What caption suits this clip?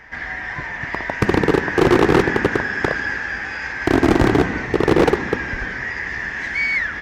hits and whistling sequence
recording of a firework explosion with some distant crowd whistling
ambience, cheer, crowd, distant, ecstatic, explosion, fire, fireworks, hit, loud, outside, people, sequence, whistle